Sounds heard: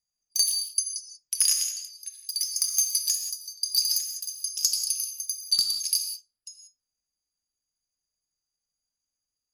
wind chime, chime, bell